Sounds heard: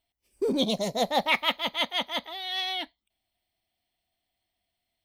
laughter, human voice